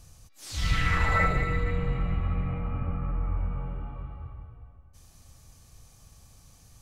Magic, Spell, Sorcery, Enchant, Appear, Ghost.
appear, fantasy, Magic